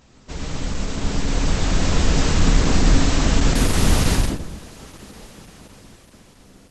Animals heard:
Winter Wren